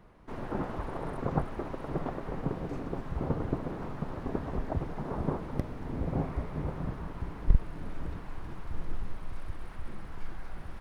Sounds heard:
thunder, traffic noise and roadway noise, rain, insect, water, thunderstorm, wild animals, animal, motor vehicle (road), vehicle